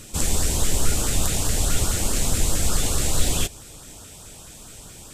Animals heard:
American Crow, Red-eyed Vireo